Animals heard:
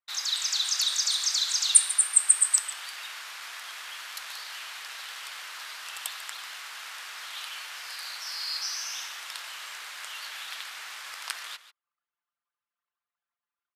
Black-throated Blue Warbler, Ovenbird, Red-eyed Vireo, Unknown